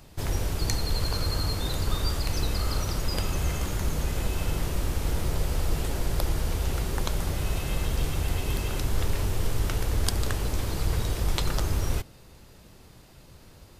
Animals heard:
American Crow, Red-breasted Nuthatch, White-breasted Nuthatch, Winter Wren